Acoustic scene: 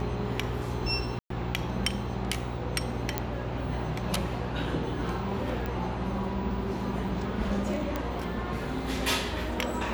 restaurant